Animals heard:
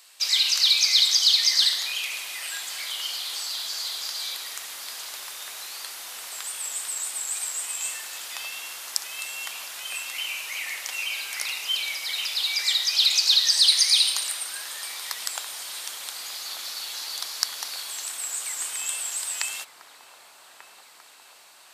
Black-and-white Warbler, Eastern Wood pewee, Ovenbird, Red-breasted Nuthatch, Rose-breasted Grosbeak, Unknown